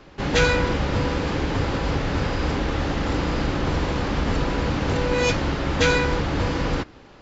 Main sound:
slide rail